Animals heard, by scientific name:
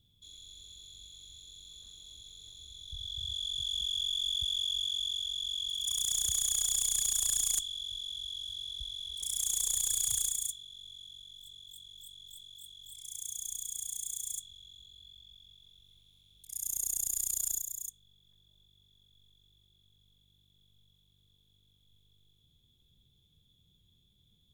Tettigonia cantans